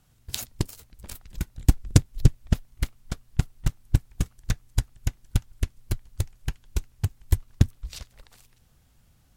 masking tape.11
pulling a masking tape strip taut